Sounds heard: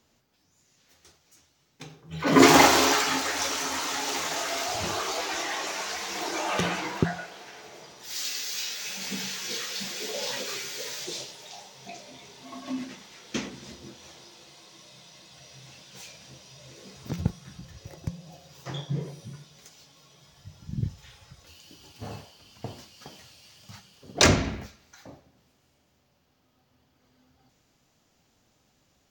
door open close, footsteps, running water, toilet flushing